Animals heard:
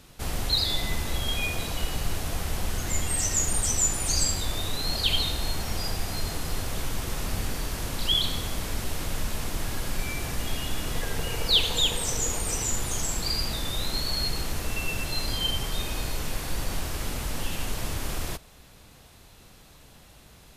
Blackburnian Warbler, Blue-headed Vireo, Eastern Wood pewee, Hermit Thrush, Wood Thrush